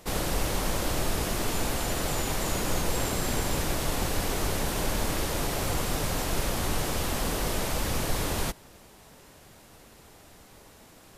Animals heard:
Golden-crowned Kinglet